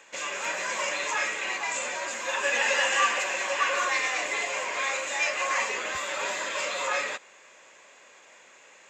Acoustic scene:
crowded indoor